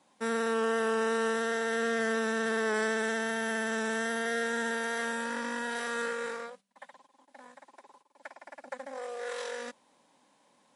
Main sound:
insect buzz